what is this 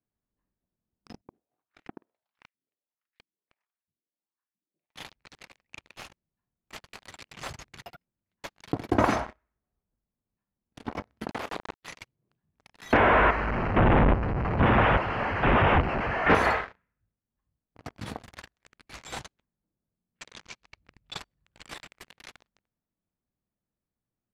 Keys in hands and on table
Sound of keys throwing on the table and taking.
chair, clang, cling, hit, holz, impact, iron, key, keychain, keyring, keys, metal, metall, metallic, percussion, rattle, schl, ssel, steel, stuhl, table, ting, tisch, wood, wooden